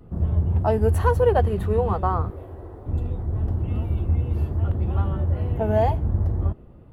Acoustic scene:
car